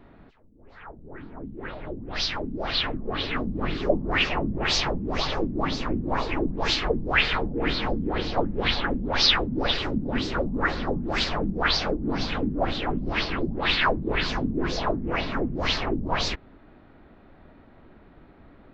Noise Cache 3
Another weird sound made by "wah wah-ing" and echoing Audacity's noise choices.
weird, psychic, bass, noise, water, space